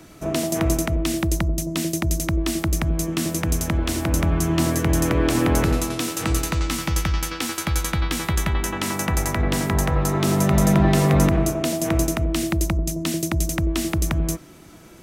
Cyber Race
I created this song using Soundtrap. It's basically a song that can be used in a race game.
music, techno, race, game